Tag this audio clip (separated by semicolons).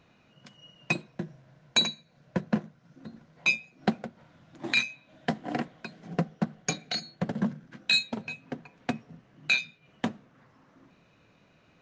crystal; glass; glasses; kitchen